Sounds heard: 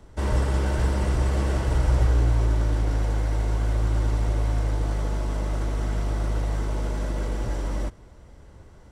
idling, engine